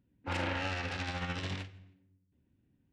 Processed recordings of dragon a chair across a wooden floor.